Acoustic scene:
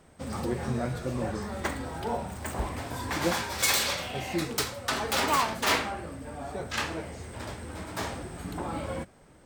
restaurant